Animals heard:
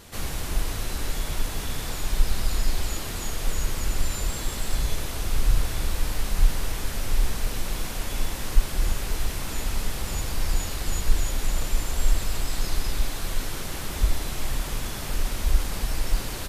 Golden-crowned Kinglet, Mountain Chickadee, Yellow-rumped Warbler